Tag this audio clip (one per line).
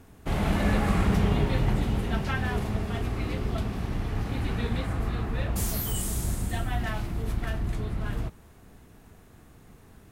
inside-a-bus
RATP
field-recording